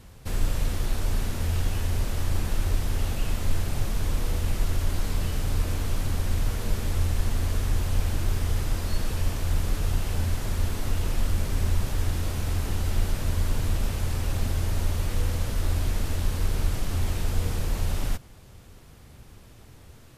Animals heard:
Black-throated Green Warbler, Red-eyed Vireo